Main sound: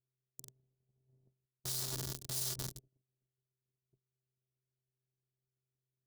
cough